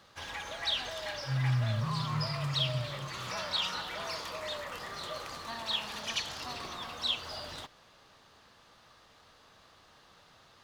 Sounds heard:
bird, fowl, wild animals, animal, livestock and farm animals and working animals